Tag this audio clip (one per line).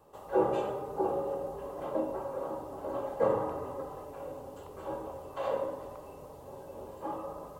bridge
cable
Calatrava
contact-mic
field-recording
metal
mic
PCM-D50
Schertler
steel